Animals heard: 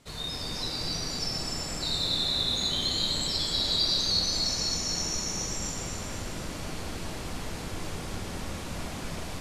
Winter Wren